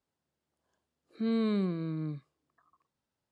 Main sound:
sigh